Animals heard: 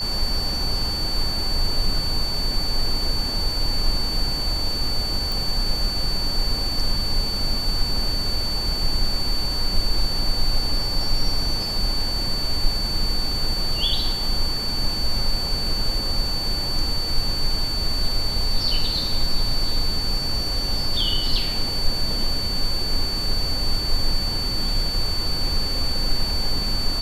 Black-throated Green Warbler, Blue-headed Vireo, Ovenbird